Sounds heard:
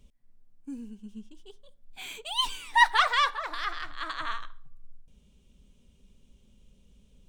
laughter, human voice